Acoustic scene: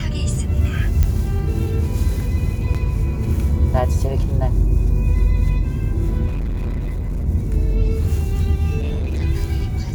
car